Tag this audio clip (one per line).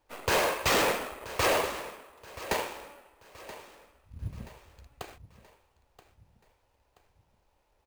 fire
shooting
bang
gunshot
side-by-side
shooters
over-and-under
discharge
pheasants
shot
shoot
firing
gun
shotgun
distant
season